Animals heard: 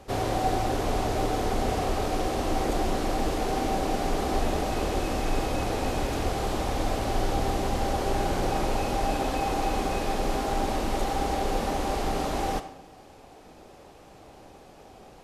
Tufted Titmouse